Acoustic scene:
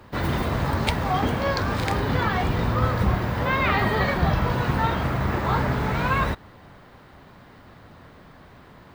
residential area